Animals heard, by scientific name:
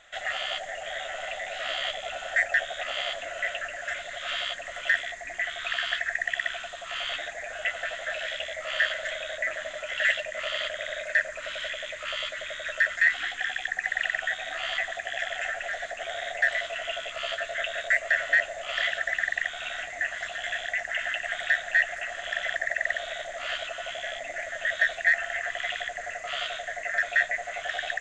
Boana bischoffi, Leptodactylus latrans, Rhinella icterica, Scinax perereca, Sphaenorhynchus surdus